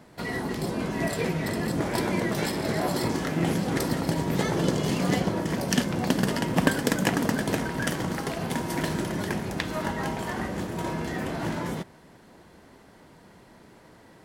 120731 Venice AT Street 1 F 4824
A street teeming with tourists in the historic center of Venice, Italy.
Featuring lots of people speaking all kinds of languages, walking by, etc.
These are some recordings I did on a trip to Venice with my Zoom H2, set to 90° dispersion.
They are also available as surround recordings (4ch, with the rear channals at 120° dispersion) Just send me a message if you want them. They're just as free as these stereo versions.
mediterranian, field-recording, noisy, Italy, urban, Venezia, busy, Venice, city, people, atmo, bustling, tourist